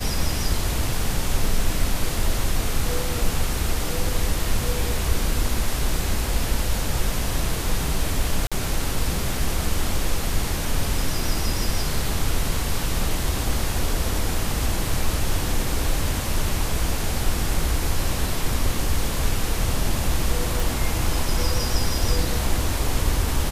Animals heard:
Yellow-rumped Warbler